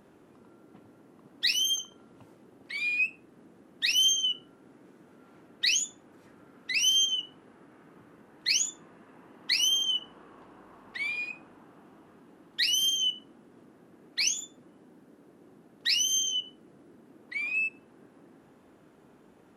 FX - piar pajaro domestico